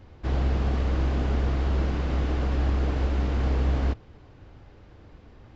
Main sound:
fan